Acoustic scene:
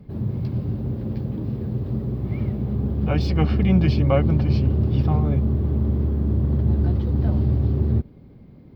car